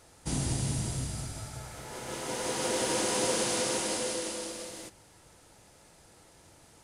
space breathing
This is one of my breakbeats put through Paul's Extreme Soundstretch ! End result sounds like outer space stuff, kinda edge to it, put your own effects on this, for use in all kinds of your creative projects. Hope you enjoy :)
aliens, equipment, alien, suit, canyon, inhale, vocal, human, air, gravity, prison, exploration, cave, voice, astronaut, horror, chamber, oxygen, breathing, torture, reverb, space, explore, breath, outer, exploring, exhale, gasp